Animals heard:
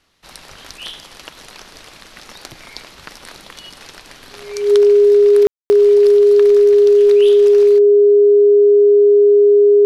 Iiwi